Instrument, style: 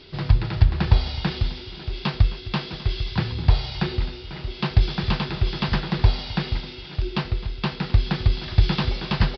drum kit, afrobeat